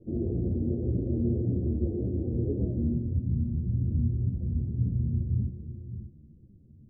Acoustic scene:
subway